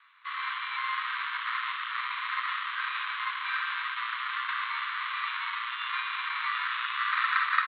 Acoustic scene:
cafe